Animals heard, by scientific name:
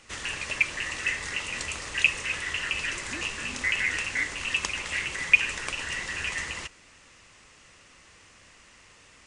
Boana bischoffi, Leptodactylus latrans, Sphaenorhynchus surdus